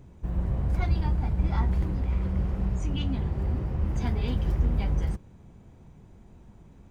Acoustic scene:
bus